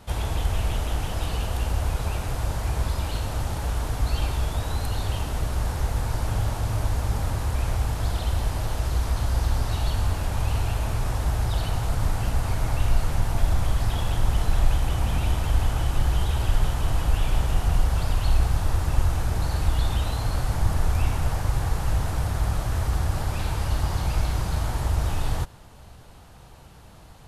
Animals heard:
Eastern Wood-Pewee, Great Crested Flycatcher, Red-eyed Vireo